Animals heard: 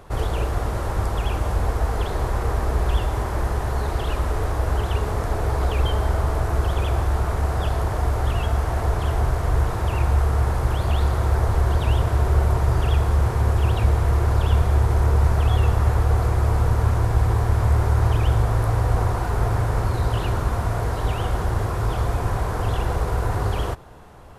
Red-eyed Vireo